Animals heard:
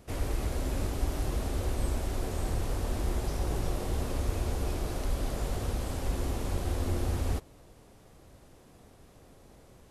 Tufted Titmouse